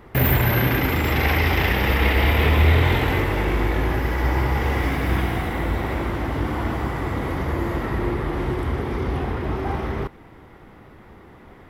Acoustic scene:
street